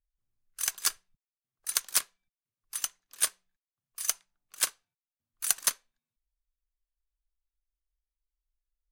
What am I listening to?
Gun Cocking Sound
A sound that I recorded from a friend's replica M14 SOCOM rifle. Sounds pretty real!
rifle, reload, pistol, metal, load, ammo, gun, pump, shot, shotgun, ammunition, cock